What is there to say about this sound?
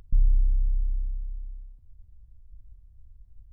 Sub Mania 01
SUB BASS SUBBASS
bass, sub, subbass